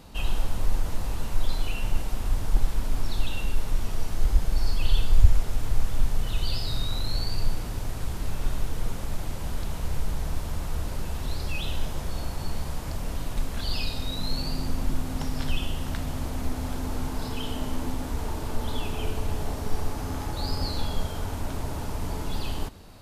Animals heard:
Black-throated Green Warbler, Eastern Wood pewee, Red-eyed Vireo